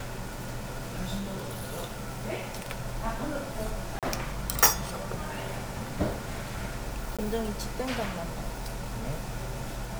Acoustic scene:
restaurant